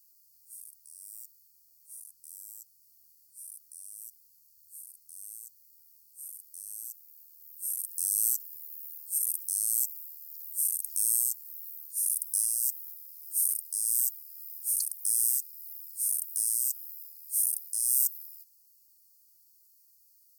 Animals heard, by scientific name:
Uromenus rugosicollis